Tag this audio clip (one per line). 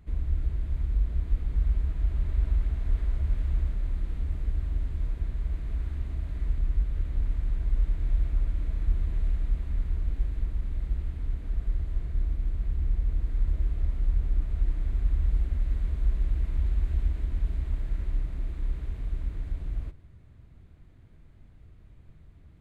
ferry
deck
field-recording
water
northsea
ship
binaural